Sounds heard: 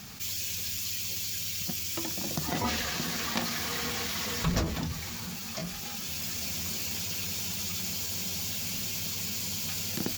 door open close, running water, toilet flushing